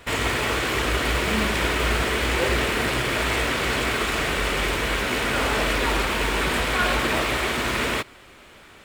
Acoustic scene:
park